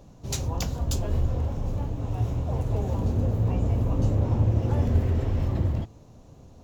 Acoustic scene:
bus